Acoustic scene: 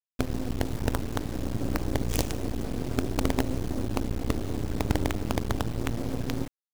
bus